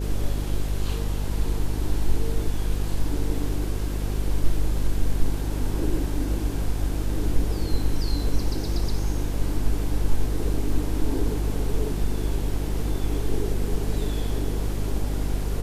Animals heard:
Black-throated Blue Warbler, Blue Jay